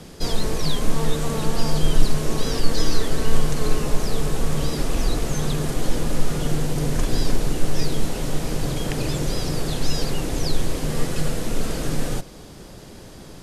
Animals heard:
Hawaii Amakihi